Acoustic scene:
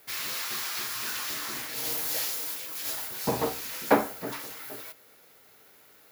restroom